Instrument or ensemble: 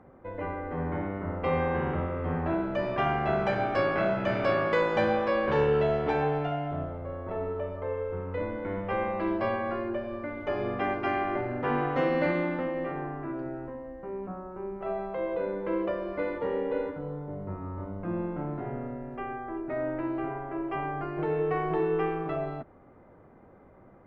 solo piano